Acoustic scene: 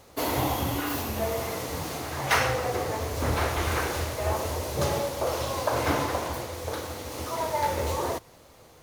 restroom